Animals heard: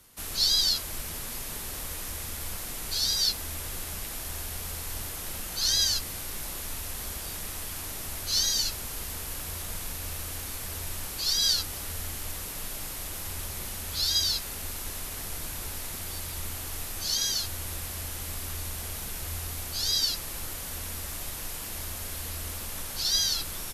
Hawaii Amakihi